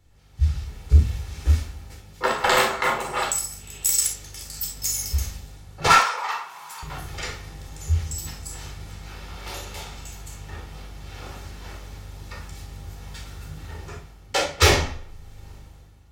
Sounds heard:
door open close, footsteps, keychain